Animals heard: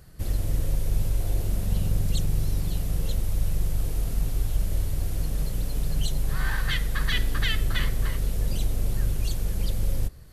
Erckel's Francolin, Hawaii Amakihi, House Finch